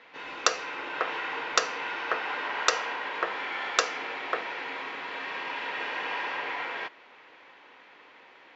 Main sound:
valve